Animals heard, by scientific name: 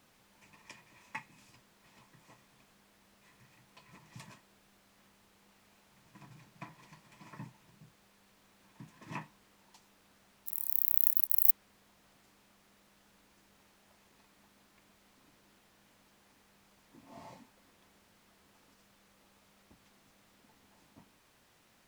Metrioptera prenjica